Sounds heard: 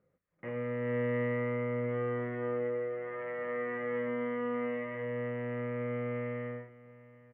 bowed string instrument, musical instrument, music